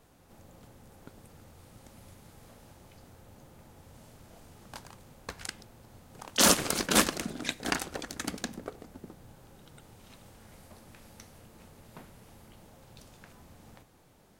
Vomit, puking wet corn rice into garbage trash can
Vomiting, puking wet corn or rice into garbage can